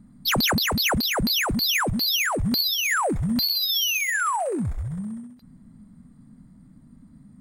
Some Flying Lotus-like FX. cheers :)